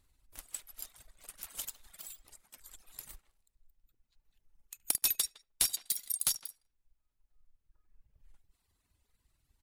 Glass on Glass
Broken pieces of a Coor's Light glass being dropped on a plastic bag containing other broken pieces. Near the end smaller pieces are being used.
breaking, broken, cup, glass, smash, smashing